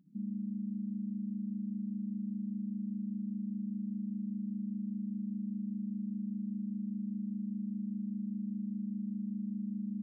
base+0o--3-chord--03--CDG--100-70-12
test signal chord pythagorean ratio
test, signal, pythagorean, ratio, chord